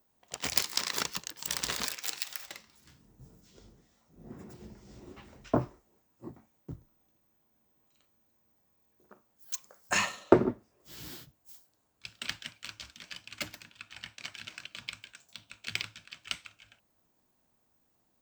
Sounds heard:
keyboard typing